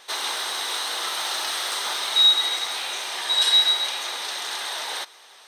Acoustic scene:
subway station